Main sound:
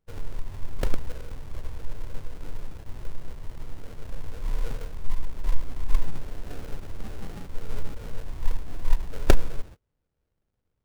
mosquito